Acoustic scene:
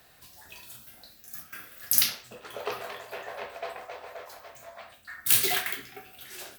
restroom